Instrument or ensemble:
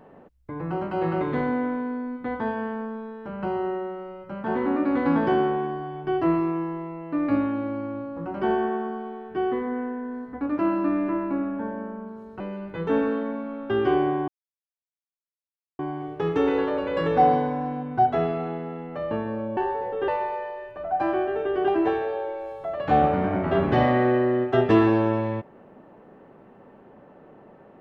solo piano